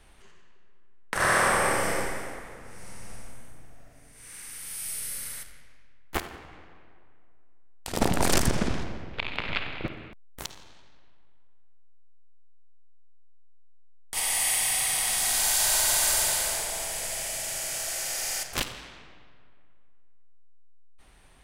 csound - convtest and pvoc
Testing csound's phase vocoder toolset on some field recordings. Part of a longer, less interesting program output. Overzealous use of convolution and time compression/expansion.